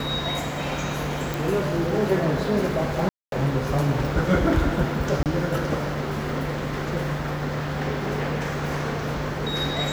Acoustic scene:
subway station